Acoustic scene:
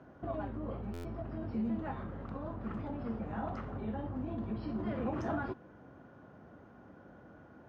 bus